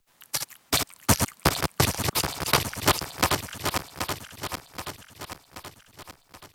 Sound I used in my Gifleman cartoon to simulate the sound of a walking poop